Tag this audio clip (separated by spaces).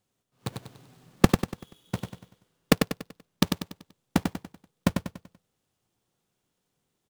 slam footsteps walking